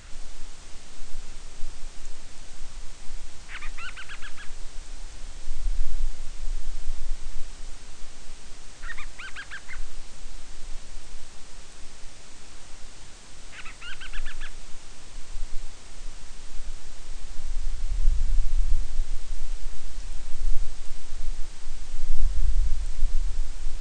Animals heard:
Band-rumped Storm-Petrel